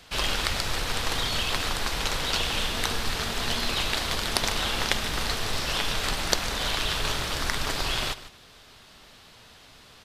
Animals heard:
Ovenbird, Red-eyed Vireo